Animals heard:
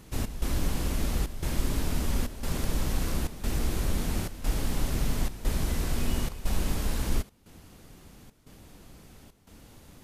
Hermit Thrush